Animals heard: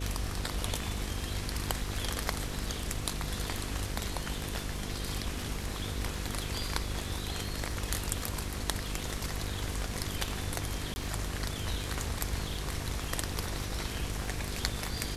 Black-capped Chickadee, Eastern Wood-Pewee, Red-eyed Vireo